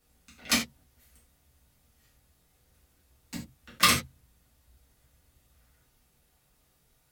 The HVAC fan speed selector on a Mercedes Benz 190E, shot with a Rode NTG-2 from 2" away.